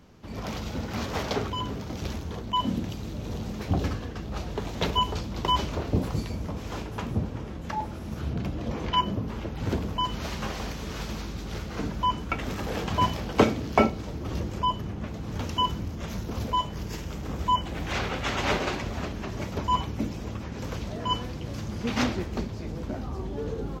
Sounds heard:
bell ringing